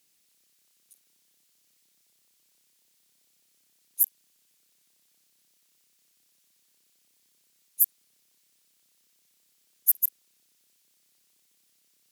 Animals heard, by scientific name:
Steropleurus andalusius